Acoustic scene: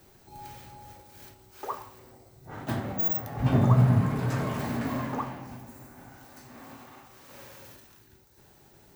elevator